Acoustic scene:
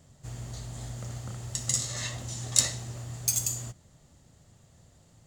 restaurant